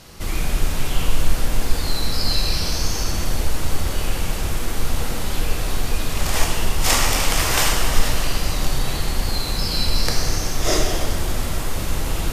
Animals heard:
Black-throated Blue Warbler, Eastern Wood pewee, Scarlet Tanager